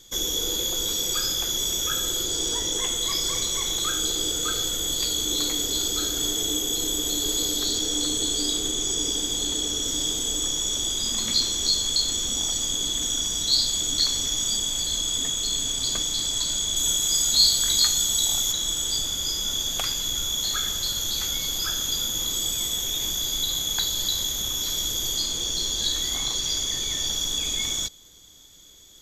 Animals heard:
Black-billed Thrush, Ferruginous Pygmy-Owl